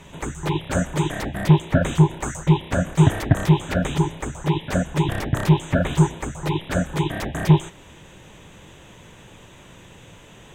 Copyc4t mello01+rhythm00A
120bpm, dare-26, image-to-sound, loop, loopable, picture-to-sound, Reason, seamless-loop